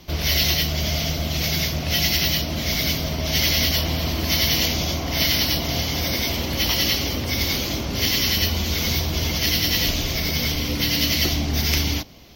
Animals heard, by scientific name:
Pterophylla camellifolia